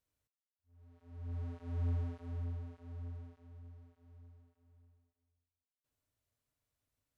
the strange effect when you spend a radioactive thing in front of the camera
camera, experiment, radioactive, backgroung, effect, illbient, creepy, soob, spend, suspence, soundtrack, when, a, spooky, score, soundesign, front, film, thing, strange